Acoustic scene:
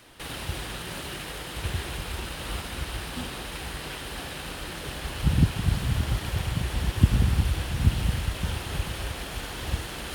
park